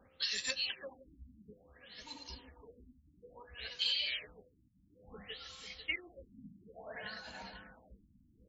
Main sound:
laughter